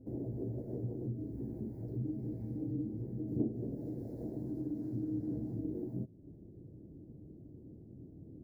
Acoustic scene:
restroom